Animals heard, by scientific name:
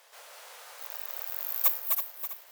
Poecilimon obesus